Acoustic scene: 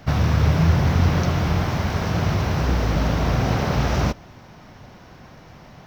residential area